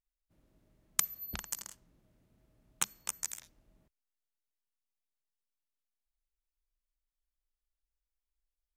A pin drops.
drop, pin